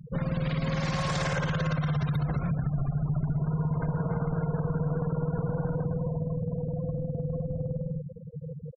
scooters pass by slow and medium speed